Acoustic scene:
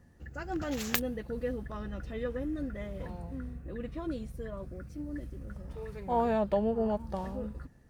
car